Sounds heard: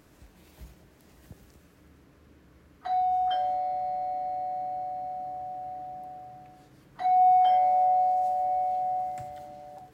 bell ringing, footsteps